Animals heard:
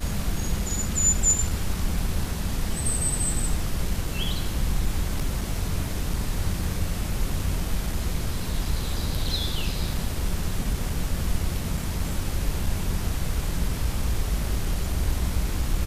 Blue-headed Vireo, Golden-crowned Kinglet, Ovenbird